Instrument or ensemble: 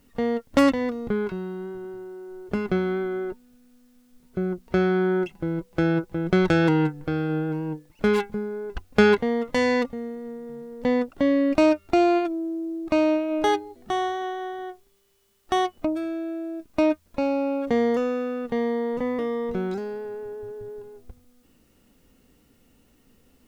acoustic guitar